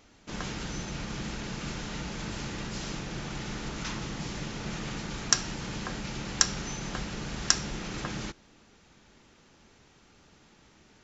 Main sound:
valve